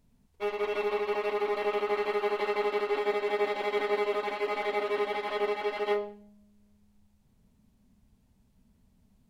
violin tremolo G#2
tremolo, violin